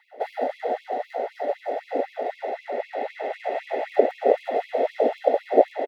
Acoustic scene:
street